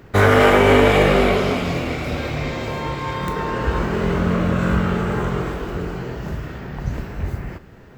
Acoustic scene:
street